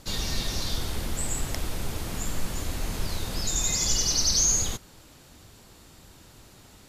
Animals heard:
Black-capped Chickadee, Black-throated Blue Warbler, Ovenbird, Wood Thrush